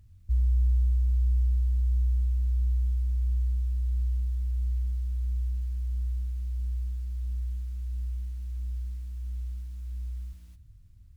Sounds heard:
piano, keyboard (musical), musical instrument, music